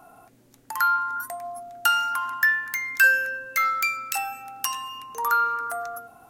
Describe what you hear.
Small music box